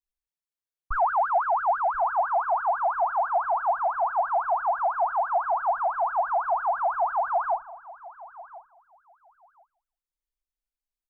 8 bit UFO
A "retro" sounding effect reminiscent of the sound for the UFO in "Space Invaders," created by me whilst fooling around on Logic Pro.